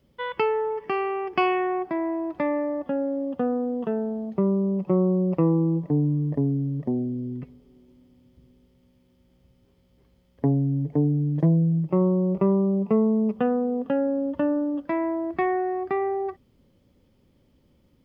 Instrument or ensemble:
electric guitar